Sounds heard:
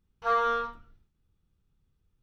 wind instrument and woodwind instrument, musical instrument, music